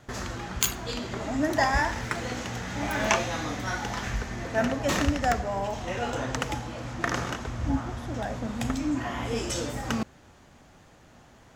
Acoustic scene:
restaurant